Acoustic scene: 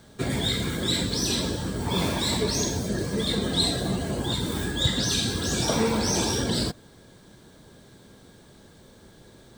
residential area